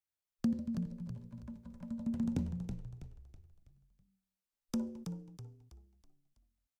Conga rolls. Recorded many in succession, easily edited. Recorded in small room, Rode NT1A and AKG C1000S used. Sorry if the rolls aren't very good, I'm not much of a percussionist! Enjoy.